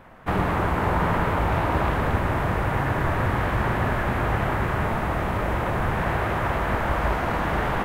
City Ambience Distant Stereo
Slightly edited, very clean recording of city background noise.
Recorded myself as I couldn't find anything 100% suitable on here, for use in a film sound mix.
Recorded at the top of Humboldthain Bunker in Berlin, Germany on the 1st of December 2019. Recorded at night, no bird sounds, with the onboard mics on a Zoom H4n.
Take it for whatever you want. If you like it, please give a good rating and consider uploading some of your own sounds on here to help out other users!
field-recording, ambience, night, stereo, rooftop, city, berlin, atmosphere